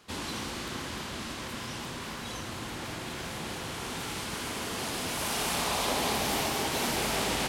cars driving on wet suburban street with ambience.